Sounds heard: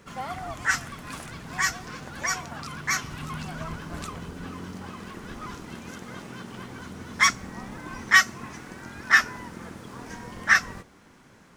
fowl, livestock and farm animals and working animals, animal